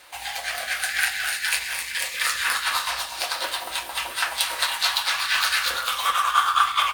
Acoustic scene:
restroom